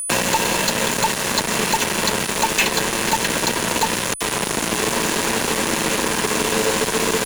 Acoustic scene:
car